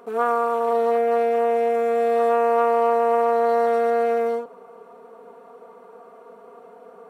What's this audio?
Low note (A#) of a plastic vuvuzela played loud.
microphone used - AKG Perception 170
preamp used - ART Tube MP Project Series
soundcard - M-Audio Auiophile 192